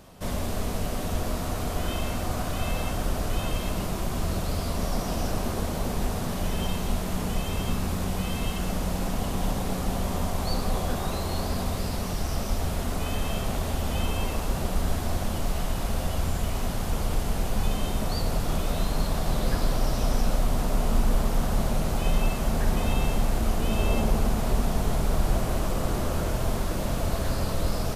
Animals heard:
Eastern Wood pewee, Northern Parula, Red-breasted Nuthatch